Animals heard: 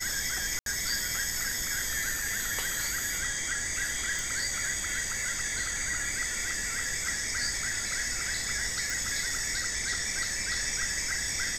Black-fronted Nunbird